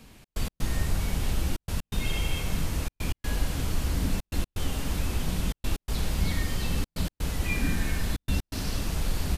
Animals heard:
Ovenbird, Scarlet Tanager, Wood Thrush